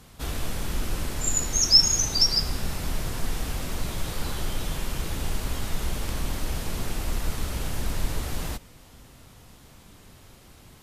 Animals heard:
Brown Creeper, Veery